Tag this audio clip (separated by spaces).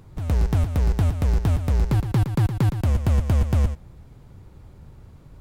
distorted happy-hardcore loop synth